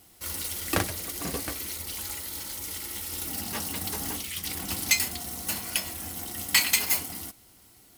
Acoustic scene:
kitchen